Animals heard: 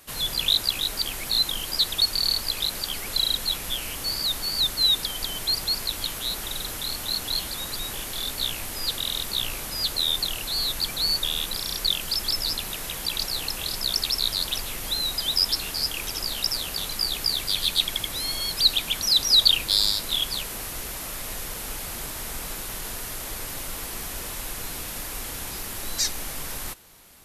Eurasian Skylark, Hawaii Amakihi, Hawaiian Hawk, Warbling White-eye